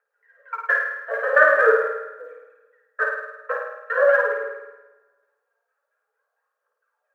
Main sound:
throat clearing